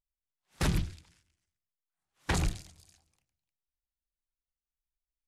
Magic Impact Body Hit
Body, Crash, Impact, Hit, Stab, Magic, Boom